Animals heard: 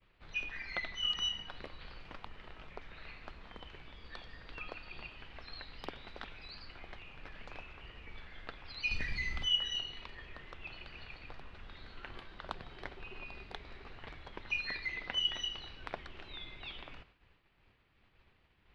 Apapane, Hawaii Amakihi, Iiwi, Red-billed Leiothrix, Warbling White-eye